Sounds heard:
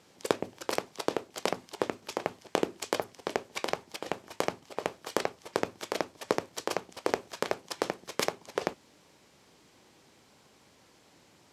run